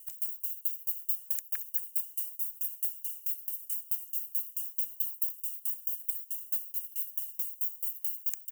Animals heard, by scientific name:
Tessellana tessellata